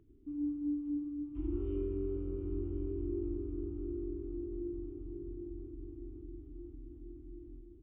juskiddink Tuning a Roland Oetter acoustic guitar vocalling-rwrk
remix of "Tuning a Roland Oetter acoustic guitar" added by juskiddink (see remix link above)
slow down, filter, stereo tremolo, reverb